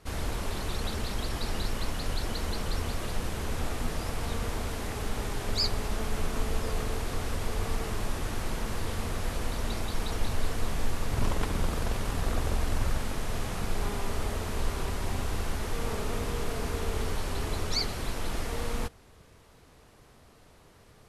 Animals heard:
Hawaii Amakihi